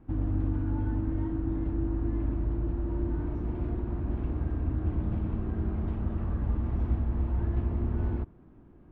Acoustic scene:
bus